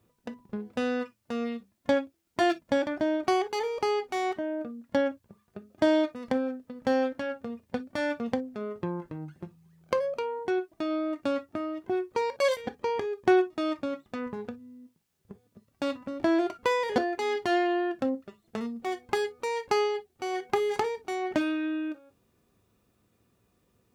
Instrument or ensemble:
acoustic guitar